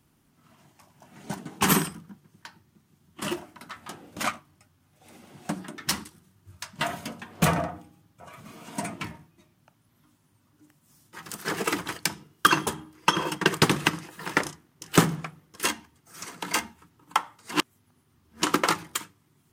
Tools being moved around in a toolbox